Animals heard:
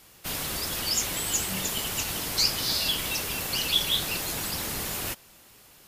African Paradise-Flycatcher, Speckled Mousebird